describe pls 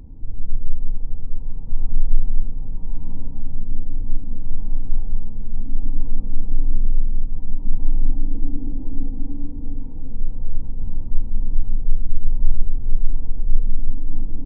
(GF) Metal wire fence resonating in the wind
I attached a Geofon to a metallic fence securing a radar installation in Paljassaare Estonia. You can hear how the wind affects the overall structure, making it resonate.
Recorded on a MixPre6.
rumble, wind, contact, geofon